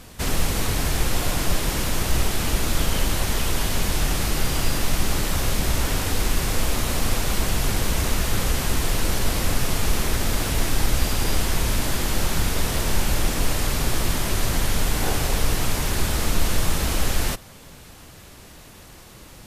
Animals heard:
Black-throated Green Warbler, Red-eyed Vireo